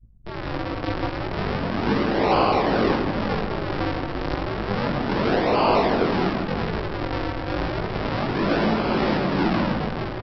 Just some layers of me making scary sounds with my voice(heavily distorted). From the creator of "Gears Of Destruction".
creepy, scream, horror, scary